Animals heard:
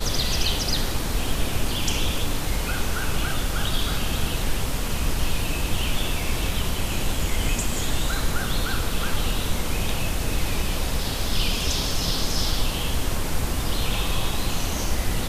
American Crow, American Robin, Black-and-white Warbler, Eastern Wood pewee, Ovenbird, Red-eyed Vireo